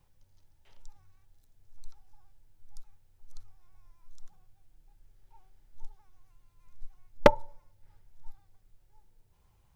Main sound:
mosquito